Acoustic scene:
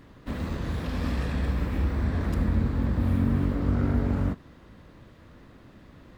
residential area